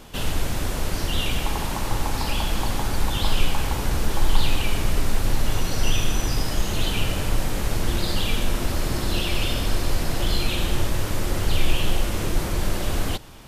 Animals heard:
Black-throated Green Warbler, Pine Warbler, Red-eyed Vireo, Yellow-bellied Sapsucker